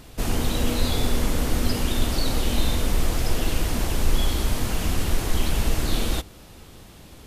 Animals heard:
Blue-headed Vireo, Red-eyed Vireo